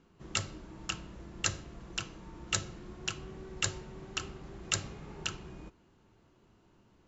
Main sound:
valve